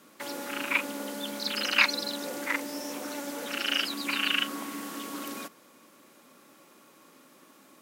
20060326.marshes. beefly02
frog croaks, birds, and a single beefly flying near the mic. Rode NT4> FelMicbooster>iRiverH120(rockbox) / croar de ranas, pájaros y un bombilido volando cerca del micro
birds, field-recording, frogs, insects, marshes, nature, south-spain, spring